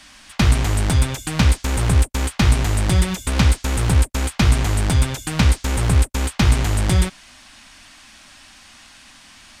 all 4 loops together